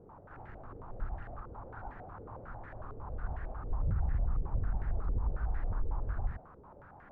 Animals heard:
American Crow